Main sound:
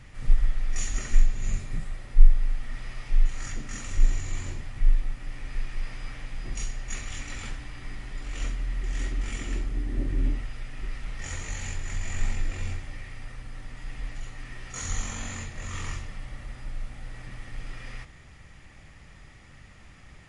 jackhammer